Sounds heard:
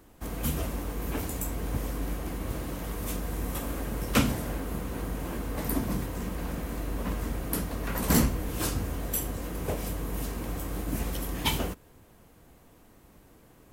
footsteps, keychain, window open close